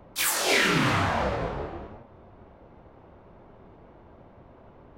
Long (duration) laser shot